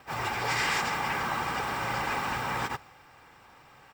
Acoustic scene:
elevator